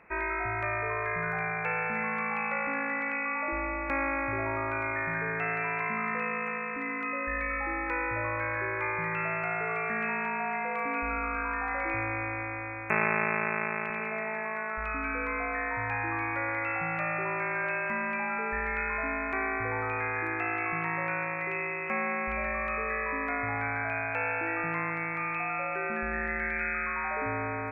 Whitney Music Box, variation 14.
First stereo variation. Two lines are used which are used to control panning.
Music generated using my own syd synthesis software.